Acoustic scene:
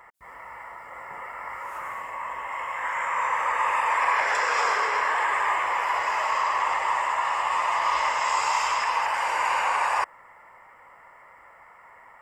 street